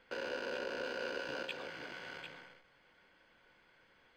Some of the glitch / ambient sounds that I've created.
idm, reaktor, glitch